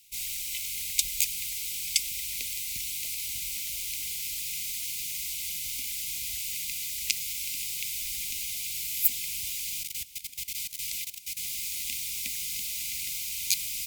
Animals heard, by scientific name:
Poecilimon thoracicus